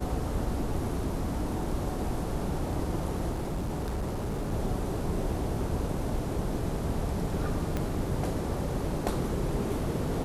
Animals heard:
Canada Goose